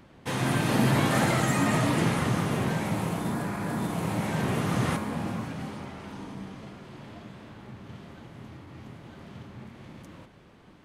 Japan Matsudo Pachinko Short
I recorded the sound of several pachinko parlors (vertical pinball machines, for recreation and gambling), in Matsudo, Chiba, east of Tokyo. Late October 2016. Most samples recorded from outdoors, so you can hear the chaotic cacophony of game sounds when the doors open.
Chiba, Arcade, Cacophonic, Game, Casino, Chaotic, Gambling, ZoomH2n, Urban, Stereo, Japan